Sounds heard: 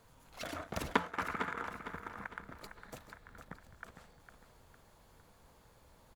skateboard, vehicle